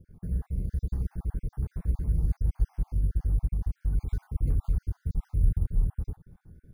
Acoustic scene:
car